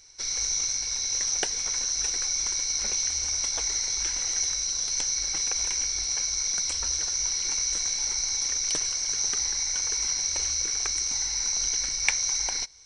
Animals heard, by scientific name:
Boana albopunctata, Physalaemus cuvieri